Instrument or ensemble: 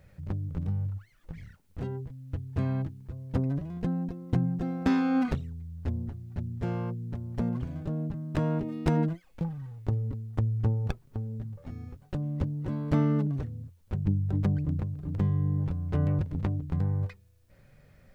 acoustic guitar